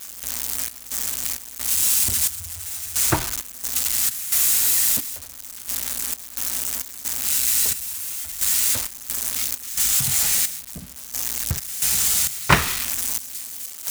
pots and pans / drawers
Pots and pans being slid across hardwood floor as well as wooden drawers opening and closing. just some various sound effects made for a stop-motion.
closing, drawers, opening, pans, pots, scraping, shuffle, sliding, sound-effects, wood